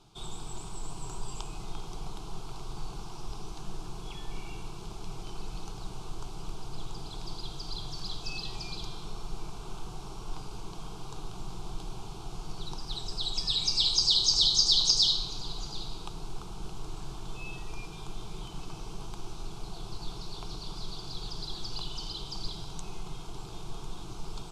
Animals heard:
Black-and-white Warbler, Black-capped Chickadee, Black-throated Blue Warbler, Black-throated Green Warbler, Chestnut-sided Warbler, Ovenbird, Wood Thrush